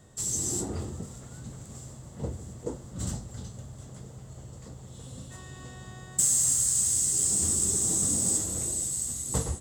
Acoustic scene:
bus